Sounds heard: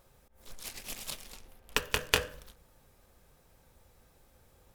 tap